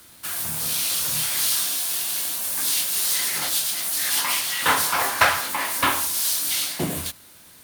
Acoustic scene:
restroom